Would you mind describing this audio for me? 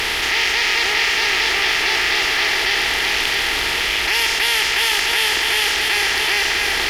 North Yorks Mallard Frenzy
A binaural recording of Mallard ducks at a fishing lake in the wilds of North Yorkshire (near Helmsley). There is an unexpected Pheasant 'take-off' at 1:24.
Recorded using a home-made pair of Primo EM172 binaural mics into a Zoom H2.n.
ambiance, binaural, duck, field-recording, Mallard, North-Yorkshire, Primo-EM172, Zoom-H2n